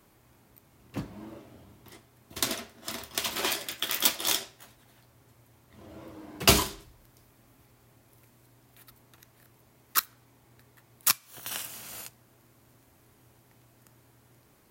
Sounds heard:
wardrobe drawer open close